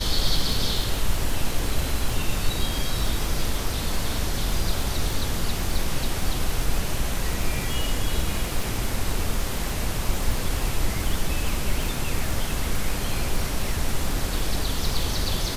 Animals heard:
Hermit Thrush, Ovenbird, Rose-breasted Grosbeak